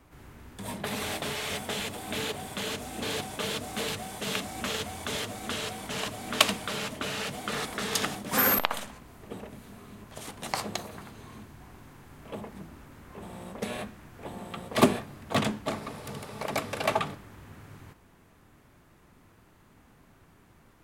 Printing with an HP Photosmart C4400 printer. Recorded with a Zoom H4n portable recorder.
print, printing, printer, machine, mechanical, hp